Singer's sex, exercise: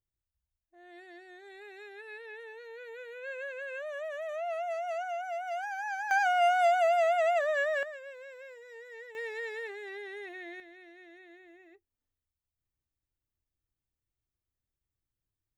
female, scales